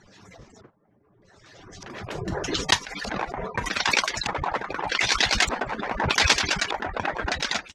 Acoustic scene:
kitchen